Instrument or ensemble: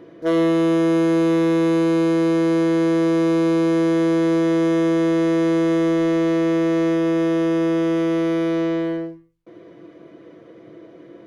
tenor saxophone